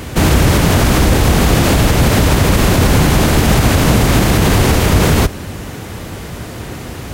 berechnet mit MAGIX Samplitude 10
brown, HQ, noise